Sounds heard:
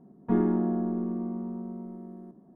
piano, keyboard (musical), musical instrument, music